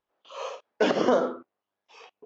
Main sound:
cough